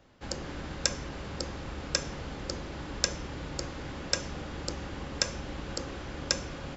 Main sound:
valve